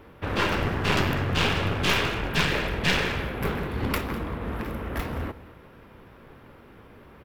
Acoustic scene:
residential area